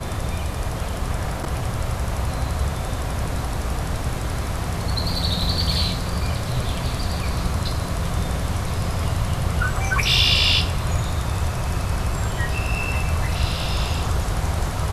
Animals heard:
Red-winged Blackbird